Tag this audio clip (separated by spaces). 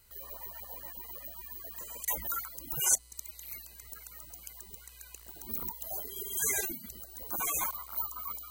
digital music micro broken-toy circuit-bending noise